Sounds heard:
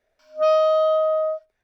wind instrument and woodwind instrument, musical instrument, music